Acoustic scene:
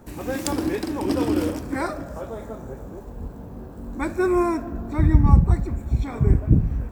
residential area